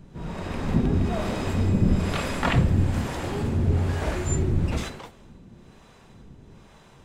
tram arrive
Description: This is the sound of the arrival of the tram recorded in the street around the UPF campus. The background noise it's due to the wind and some people talking. It was recorded at 14:00
Recorded using Zoom H4, normalized and fade-in/fade-out added with Audacity.